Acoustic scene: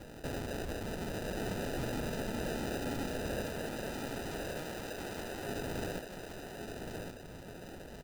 restroom